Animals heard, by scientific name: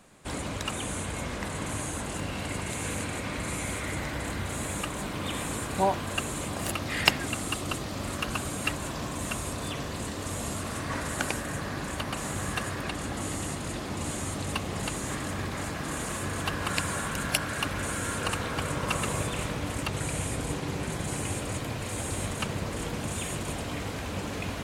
Atrapsalta corticina